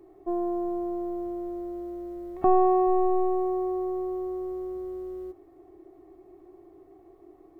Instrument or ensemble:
electric guitar